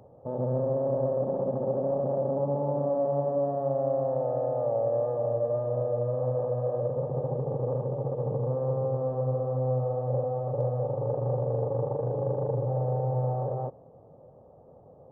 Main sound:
shout